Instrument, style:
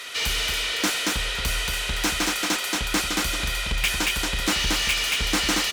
drum kit, rock